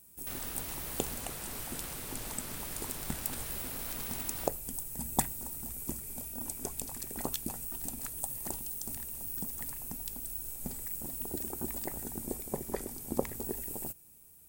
Boil-in-bag in the boiling (obviously :) water, and the gas stove hissing.
Recorded by Sony Xperia C5305.